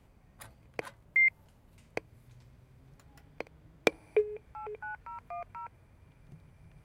20141119 barrier H2nextXY
Sound Description: pushing button sound, dialing a phone number
Recording Device: Zoom H2next with xy-capsule
Location: Universität zu Köln, Humanwissenschaftliche Fakultät, Danteweg
Lat: 50.934932
Lon: 6.921444
Recorded by: Lia Wang and edited by: Carina Bäcker
This recording was created during the seminar "Gestaltung auditiver Medien" (WS 2014/2015) Intermedia, Bachelor of Arts, University of Cologne.
barrier, cologne, dialing-tone, field-recording, university